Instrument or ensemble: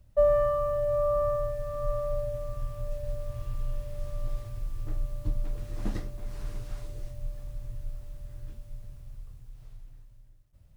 grand piano